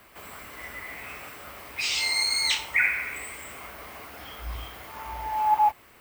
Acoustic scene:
park